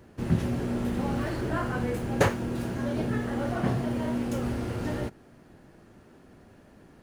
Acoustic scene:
cafe